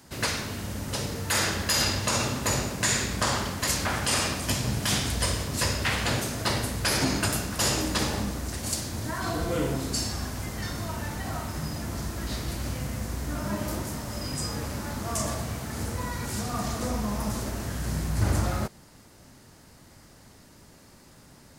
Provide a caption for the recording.
[001] Via Giovanni Bovio (morning)
date: 2011, 30th Dec.
time: 09:30 AM
place: Castellammare del Golfo (Trapani)
description: A bricklayer works and speaks with an African. In the distance, birds and cars. Recording from inside (first floor).
bricklayer, Castellammare-del-golfo, morning, people-talking, rural, Trapani